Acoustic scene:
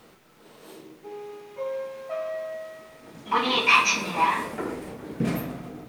elevator